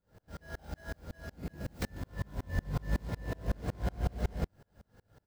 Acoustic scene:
car